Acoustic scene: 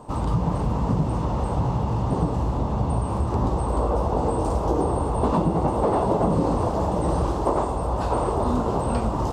subway